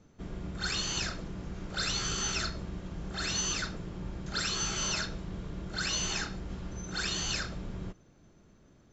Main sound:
slide rail